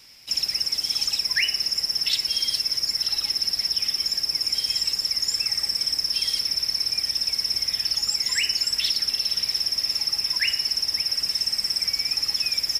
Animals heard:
D'Arnaud's Barbet, Klaas's Cuckoo